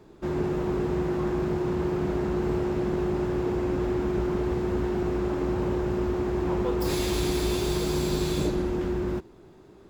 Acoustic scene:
subway